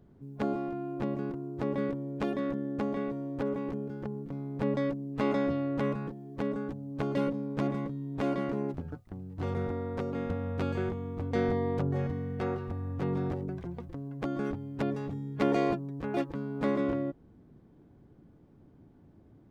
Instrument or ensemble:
acoustic guitar